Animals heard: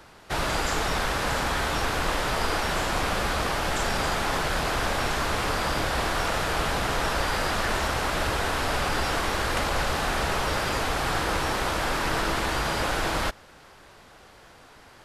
Rufous-capped Warbler